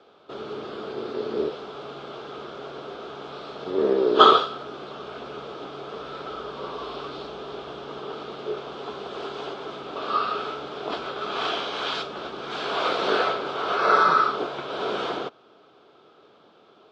Moving while I sleep. I didn't switch off my Olympus WS-100 so it was recorded.
household, breath, bed, field-recording, human, noise, body, lofi, nature